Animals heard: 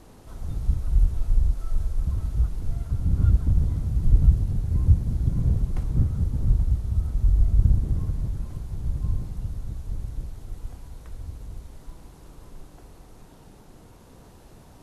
Canada Goose